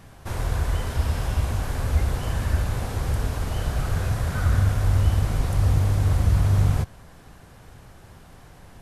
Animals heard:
American Crow